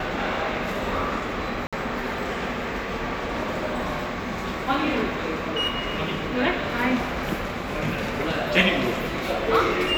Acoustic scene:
subway station